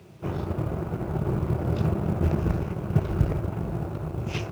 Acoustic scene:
car